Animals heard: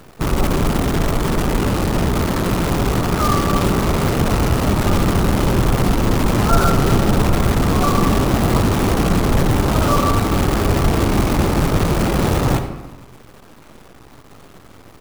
Canada Goose